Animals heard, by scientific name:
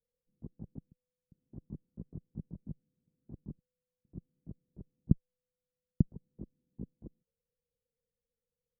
Rhacocleis baccettii